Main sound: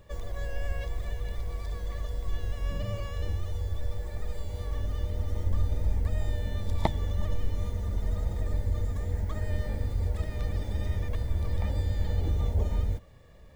mosquito